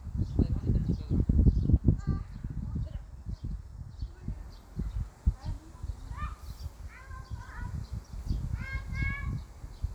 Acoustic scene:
park